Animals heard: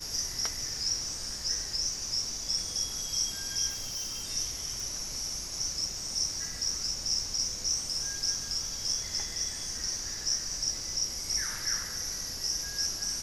Amazonian Barred-Woodcreeper, Amazonian Grosbeak, Bartlett's Tinamou, Black-faced Antthrush, Scale-breasted Woodpecker, Solitary Black Cacique